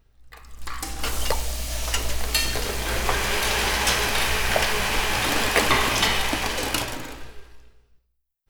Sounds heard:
frying (food), domestic sounds and home sounds